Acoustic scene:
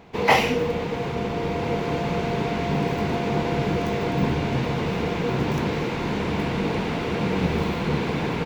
subway